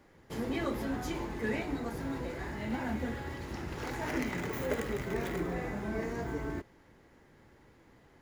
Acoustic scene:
cafe